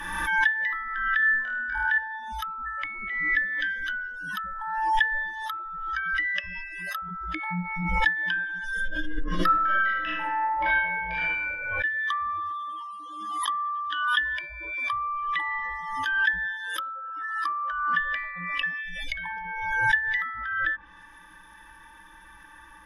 my music box
I'm surprised I never uploaded this, I recorded it like a year ago. anyway, this is from a rather old, second hand music box that is missing the ballerina. I'm not sure what tune it is, so if anyone knows, tell me.
music, box, tune